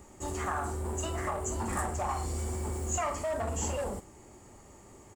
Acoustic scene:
subway